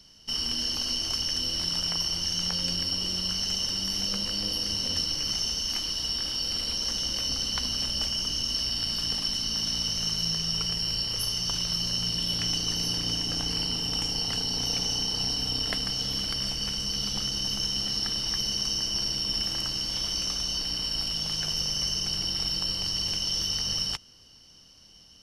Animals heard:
White-eared Ground-Sparrow